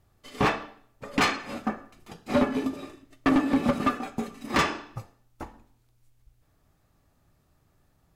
Toilet Water Tank Cover
Moving the toilet's water tank cover
drain, poop, restroom, washroom, water, WC